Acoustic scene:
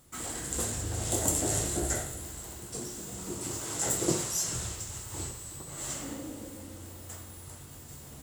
elevator